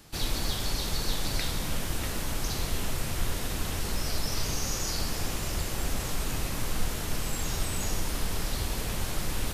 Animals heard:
Blackburnian Warbler, Golden-crowned Kinglet, Least Flycatcher, Northern Parula, Ovenbird